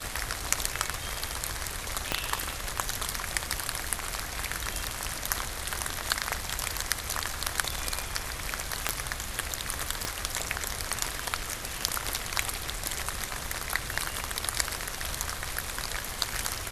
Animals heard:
Great Crested Flycatcher, Wood Thrush